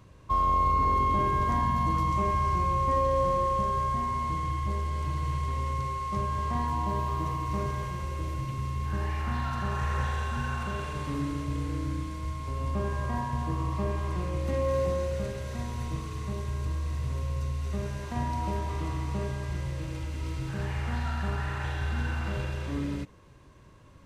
Collab with AdDm featuring Coco the parrot.Recorded directly into Cubase then sent to Holland for further processing. Sampled, stretched, manipulated.Featured on Infinite Sectors collab cd dedicated to animal tracks...